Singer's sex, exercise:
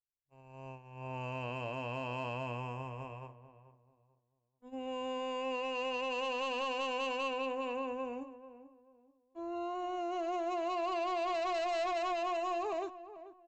male, long tones